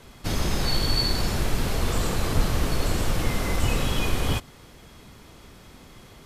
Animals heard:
Black-throated Green Warbler, Hermit Thrush, Winter Wren